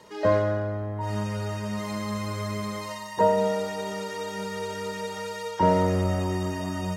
Hope springs
Uplifting melody piano and organ blend through Audacity. Ideal for romantic or reflective interlude
Background, Cinema, Creative, Film, Free, Interlude, Romantic, short